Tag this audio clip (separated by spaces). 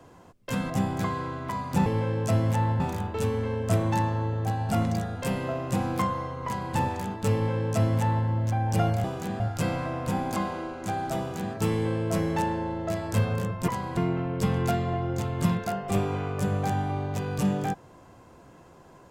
emotional piano song sad guitar existence